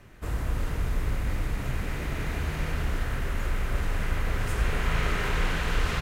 A morning, when it was still dark. A small side street in town with a
Robin singing, some cars driving over the cobbled street and a woman
walking by. Sometimes tracks like this tell a story. Soundman OKM II with the A3 device and a Sharp Minidisk MD-DR 470H recorder I used.
cars, city, cobblestones, field-recording, highheels, robin, street, traffic